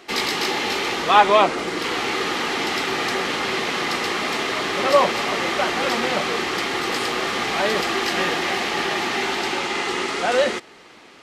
TRATADA190127 0775 tunel da ipiranga enchendo
Stadium Field Recording
Field, Recording, Stadium